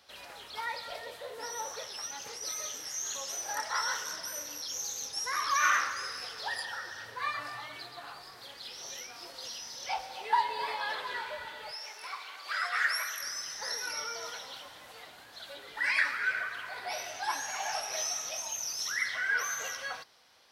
Smalltown Playground Summer Afternoon
This is the first recording I made with my Zoom H1 (probably will be making more soon). I made it from my balcony, late afternoon - there is a large playground surrounded with 4 four-storied blocks, so there's a great echo. The birds are very noisy at this time of day here and kids as well. There are also some distinct parents talking in the background. Recorded in small town in Poland.
screaming, playground